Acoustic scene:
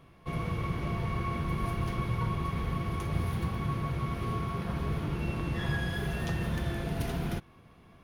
subway